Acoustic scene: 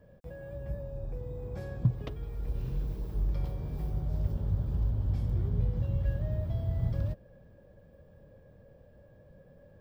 car